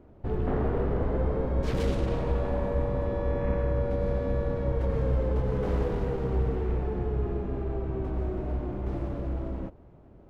Air Raid Soundscape
raid, cater, soundscape, air, siren, bombing, attack, planes